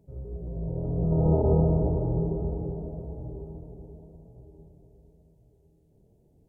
Metal and oxide texture.
texture of metal.